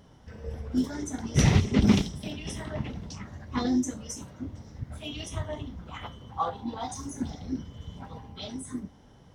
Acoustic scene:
bus